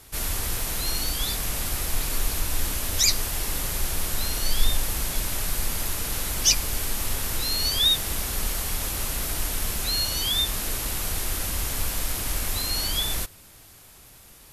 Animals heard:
Hawaii Amakihi